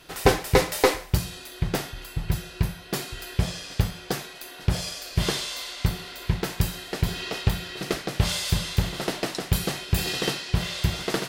HipHop kit - straight beat 7 - stakesishigh small+fat snare
Some straight drum beats and fills inspired by the song Stakes is high by J Dilla, played on my hip hop drum kit, with lots of ride use:
18" Tamburo kick
12x7" Mapex snare
14x6" Gretsch snare (fat)
14" old Zildjian New Beat hi hats w tambourine on top
18"+20" rides on top of each other for trashy effect
21" Zildjian K Custom Special Dry Ride
14" Sabian Encore Crash
18" Zildjian A Custom EFX Crash